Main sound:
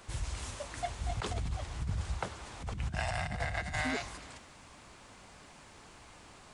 sheep or goat bleat